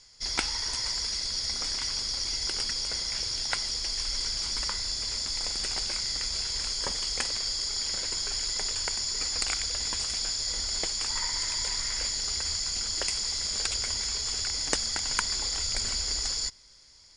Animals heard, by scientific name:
Boana albopunctata